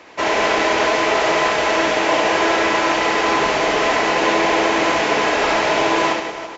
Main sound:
fan